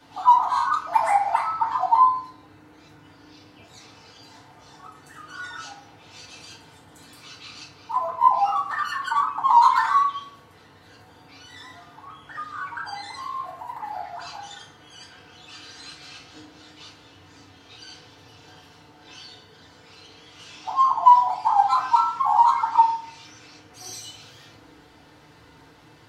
Magpies are intelligent birds, quickly training humans to feed them. Against a backdrop of parrots and noisy-miners (0:52 for a clear example), a couple of magpies on my front lawn are eating cheese scraps I threw out. One turns to face me (about 1 meter away) and starts carolling, later when the cheese runs out he gets a bit grumpy (1:30) and starts to squak. The light grunting you can hear is also a magpie sound (three magpies are eating most of the time), they are communicating amongst themselves. Toward the end (1:18 + 1:34 one magpie flys away then another).